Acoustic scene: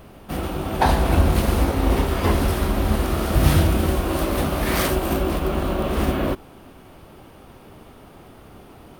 elevator